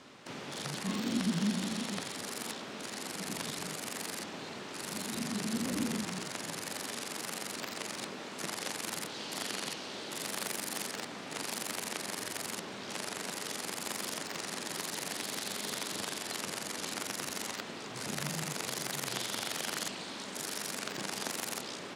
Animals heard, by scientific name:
Bicolorana bicolor